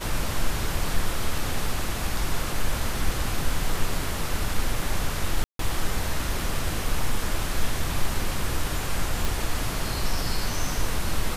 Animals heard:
Black-throated Green Warbler